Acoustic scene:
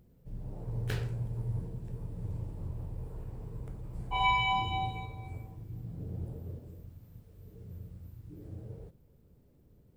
elevator